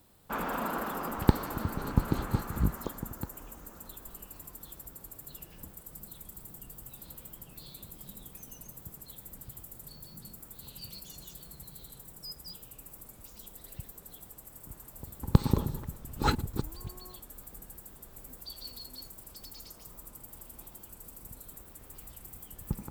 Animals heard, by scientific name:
Tettigettalna argentata